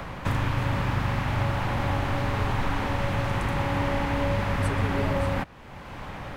110802-truck park on the kolding way
02.08.11: third day of my research project about truck drivers culture. about 18.00 p.m. several dozens km from Kolding in Denmark. car/truck parking. sound of passing by cars, parking cars, people voices. noise and drones.
field-recording, people, truck, denmark, cars, trucks, traffic, bang, kolding, car-park, crack, noise, steps, drone, voices, motorway